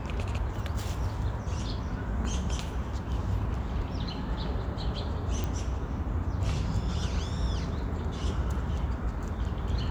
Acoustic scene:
park